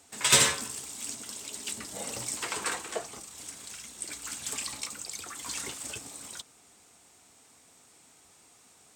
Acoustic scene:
kitchen